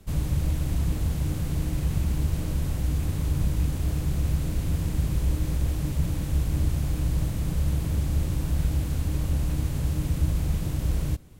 Roomtone Studio 1.09 Rear
Rear recording of surround room tone recording.
roomtone, sound, sounddesign, surround